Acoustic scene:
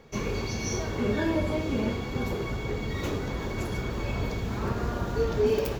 subway station